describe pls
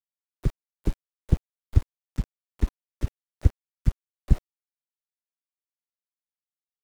Recorded by mouth
jog, jogging, fast-walking